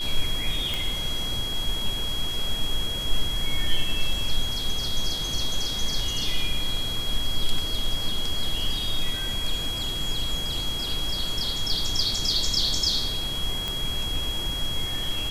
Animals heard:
Black-and-white Warbler, Ovenbird, Rose-breasted Grosbeak, Wood Thrush